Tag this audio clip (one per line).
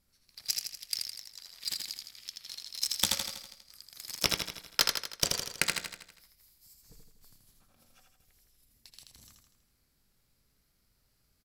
grinding
texture
synthetic
material
plastic
shaking